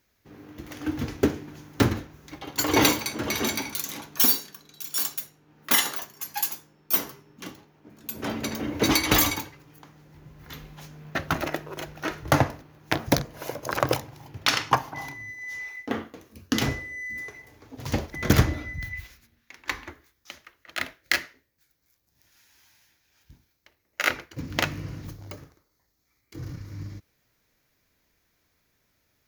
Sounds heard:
cutlery dishes, microwave, wardrobe drawer open close